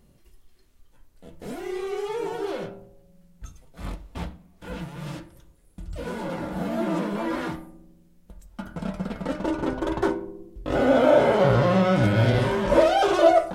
mirror wet hand squeak squeal creak
Playing around with a mirror and a wet hand wipe smearing about it.
glass, mirror, smear, smearing, swipe, wipe